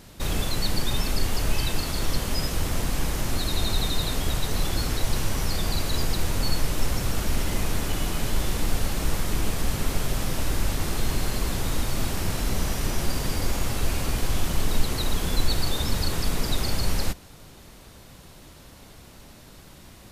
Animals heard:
Black-capped Chickadee, Black-throated Green Warbler, Red-breasted Nuthatch, Swainson's Thrush, Winter Wren